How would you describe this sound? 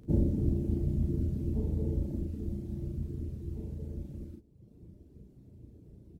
a dark drowsy stab from a horror film i scored; made in Native Instruments Kontakt and Adobe Audition